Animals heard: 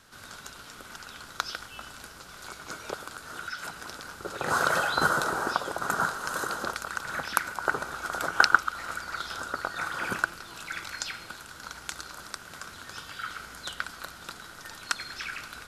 Apapane, Iiwi, Omao